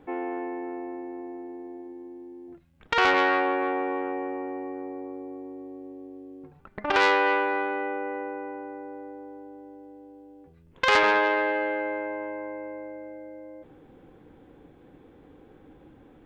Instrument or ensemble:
electric guitar